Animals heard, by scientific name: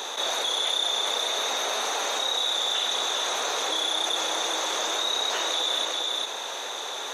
Hapithus saltator